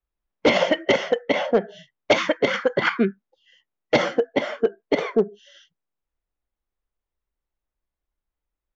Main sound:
cough